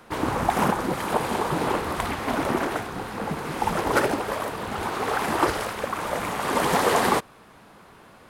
beach long01
Recording taken in November 2011, at a beach in Ilha Grande, Rio de Janeiro, Brazil. Recorded with a Zoom H4n portable recorder, edited in Audacity to cut out undesired pops and clicks.
Mainly at the beginning, people can be heard talking and laughing in the background. Later, I walked away to record only the sea without people chattering. Throughout the recording, there are some splashes that maybe can pass off as someone swimming...